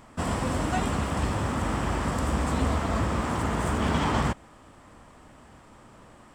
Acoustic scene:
street